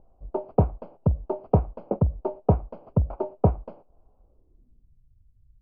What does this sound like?
Funky House 2 126
A drum loop in the style of funky house at 126 beats per minute.
BPM, house, 126, drum, loop, 126BPM